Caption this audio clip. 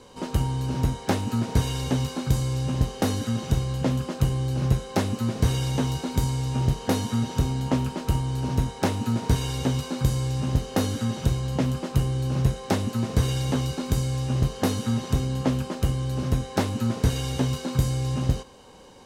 Groovy Bass Action Theme Music
A cool, upbeat action theme song using bass + drums + synth.
bass, bump, channel, film, guitar, intro, logo, music, mysterious, news, podcast, rock, synth, upbeat